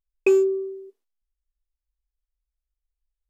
SanzAnais 67 G3 bz
a sanza (or kalimba) multisampled with tiny metallic pieces that produce buzzs
african, kalimba, percussion, sanza